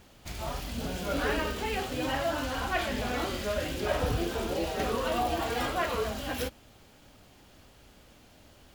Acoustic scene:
restaurant